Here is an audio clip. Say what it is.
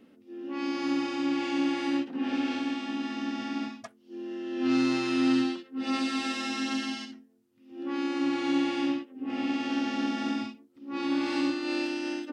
This is a very old, out of tune accordian (the tuning wavers way off key on the main notes as it plays). It might be useful for messing around with to create undertones for a horror or mystery with a rise-fall pattern.
I recorded it on an Se X1 large condenser mic.